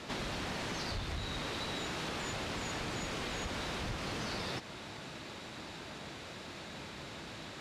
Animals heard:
Golden-crowned Kinglet, Mountain Chickadee, Yellow-rumped Warbler